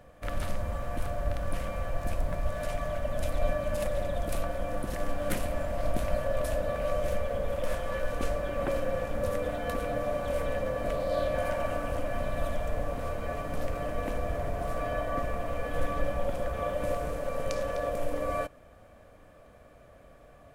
Sunday Walk
walk on Sunday with the sound of church bells in the background.
recorded with Zoom 4Hn.
sound, church-bell, footsteps, soundscape, walk, birds, field-recording, Weimar-Germany, bus-stop, street, ambient, Sunday, Weimar